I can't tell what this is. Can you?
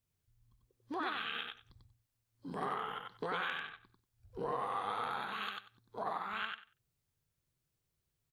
weird bird4
making weird sounds while waiting for something to load
animal, bird